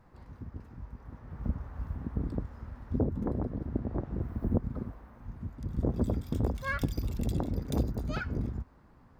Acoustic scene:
residential area